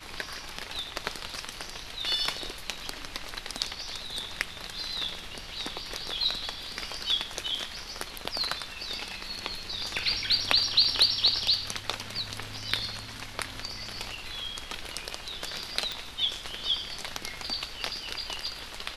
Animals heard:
Hawaii Akepa, Hawaii Amakihi, Iiwi, Omao